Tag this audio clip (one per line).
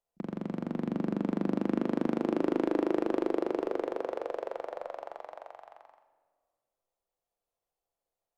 fm
synth
glitch
noise
modular
nord
funny